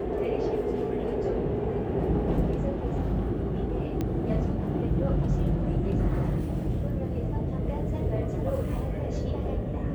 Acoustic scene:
subway